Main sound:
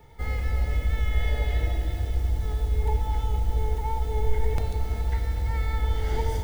mosquito